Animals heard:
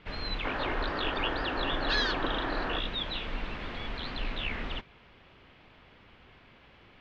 Eurasian Skylark, Hawaii Amakihi